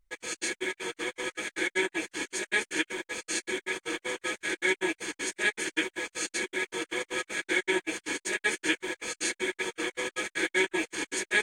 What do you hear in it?
sample to the psychedelic and experimental music.
AmbientPsychedelic, ExperimentalDark, Noise